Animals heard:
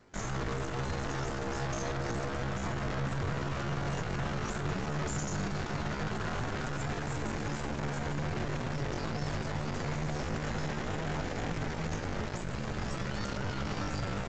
Rufous-capped Warbler, Tropical Kingbird